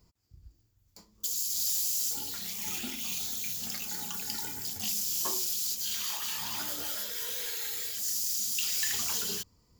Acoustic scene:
restroom